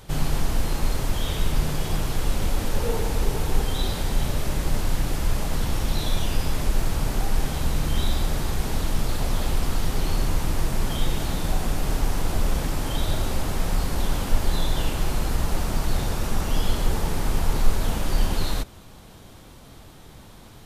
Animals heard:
Black-throated Green Warbler, Blue-headed Vireo, Ovenbird